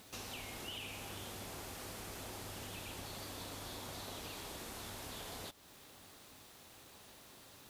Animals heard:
Chestnut-sided Warbler, Ovenbird, Red-eyed Vireo, Scarlet Tanager